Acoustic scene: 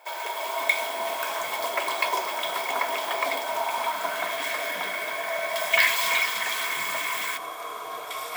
restroom